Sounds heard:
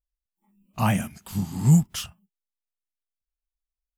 human voice